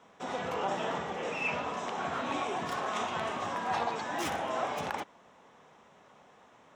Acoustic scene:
cafe